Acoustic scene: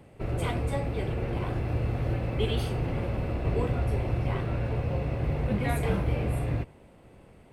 subway